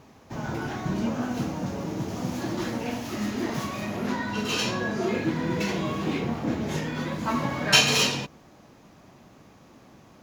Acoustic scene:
crowded indoor